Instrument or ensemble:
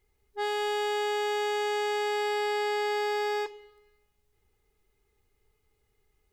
accordion